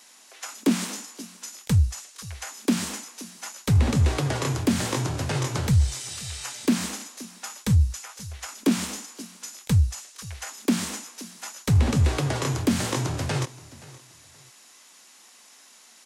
EARTH A DRUMS
This is a quick Drum sample, I will upload some more later today.
sound, Dance, sample, soundeffect, Bright, Repeating, processing, pattern, edm, Random, Alien, Techy, effect, electric, Pulsating, Oscillation, sound-effect